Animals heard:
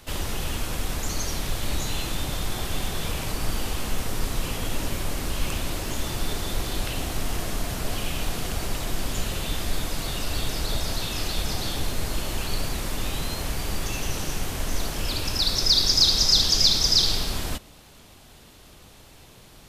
Black-capped Chickadee, Eastern Wood pewee, Ovenbird, Red-eyed Vireo